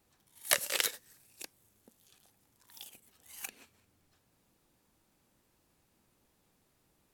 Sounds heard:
chewing and mastication